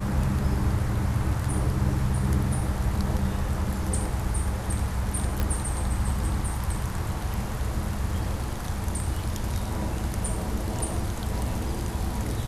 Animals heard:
unidentified bird